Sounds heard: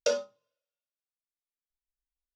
cowbell, bell